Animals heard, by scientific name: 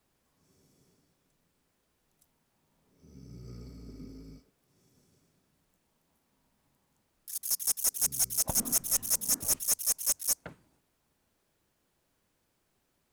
Pholidoptera frivaldszkyi